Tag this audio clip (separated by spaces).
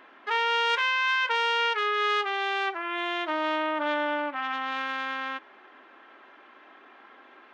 trumpet scale good-sounds neumann-U87 Bnatural minor